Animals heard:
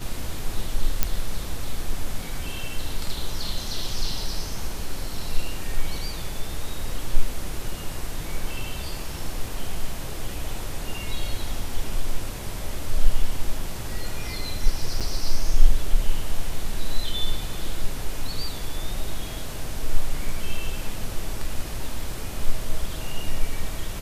Black-throated Blue Warbler, Eastern Wood pewee, Ovenbird, Pine Warbler, Wood Thrush